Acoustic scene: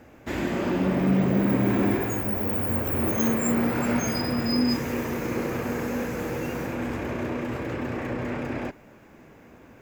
street